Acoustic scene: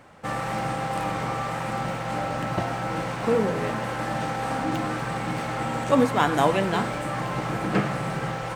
cafe